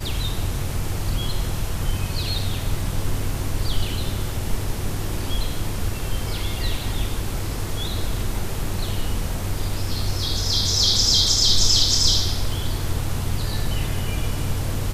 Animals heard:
Blue-headed Vireo, Hermit Thrush, Ovenbird